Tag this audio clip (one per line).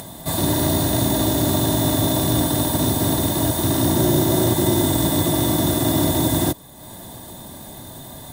booting-up
bootup
computer
hard-drive
machine
mechanical
motor
operation